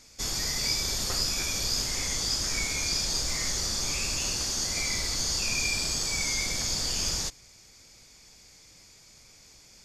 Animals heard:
Amazonian Pygmy-Owl, Hauxwell's Thrush, unidentified bird